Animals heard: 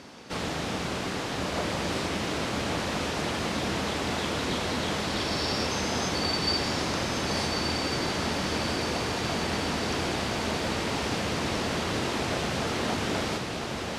Black-throated Green Warbler, Ovenbird